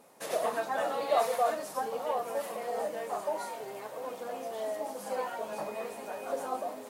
Sound from a coffee shop.
background, coffee